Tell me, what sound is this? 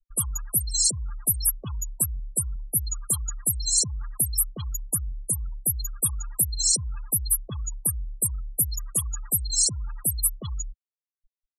Drum loop 5
Tempo is 82(or 164). Used these in a personal project. Made with CausticOSX.